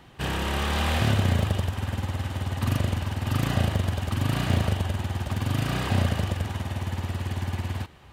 Motorcycle Yamaha Tenere 250CC Enduro Idle
250cc, acceleration, bike, close, Enduro, engine, exhaust, Idle, motorbike, motorcycle, sfx, transport